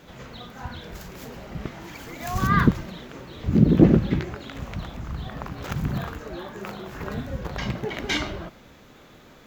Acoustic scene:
park